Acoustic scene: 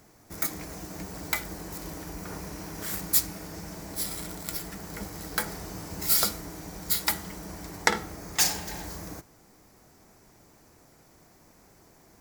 kitchen